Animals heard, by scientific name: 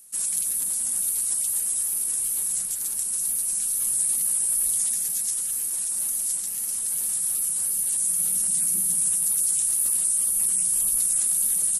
Platypedia putnami